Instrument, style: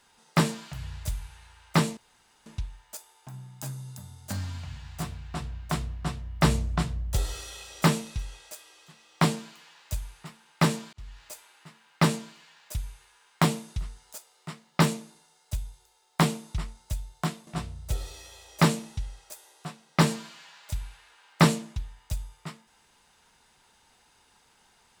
drum kit, rock